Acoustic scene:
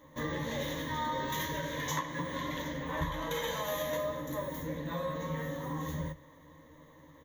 cafe